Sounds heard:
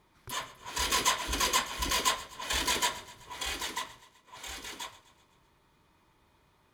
engine